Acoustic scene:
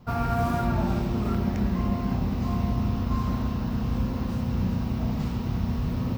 cafe